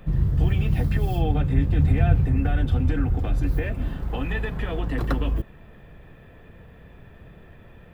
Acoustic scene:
car